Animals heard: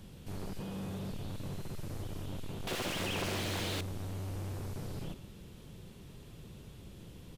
Red-eyed Vireo